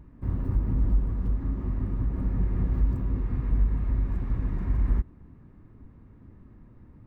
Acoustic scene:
car